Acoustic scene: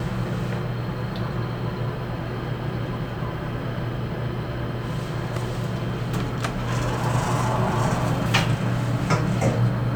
elevator